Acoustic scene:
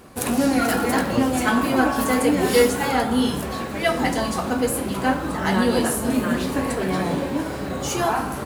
cafe